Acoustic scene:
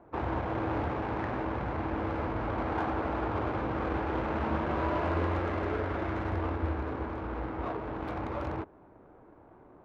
residential area